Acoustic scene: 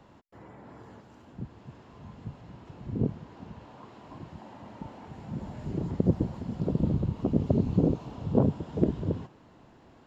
street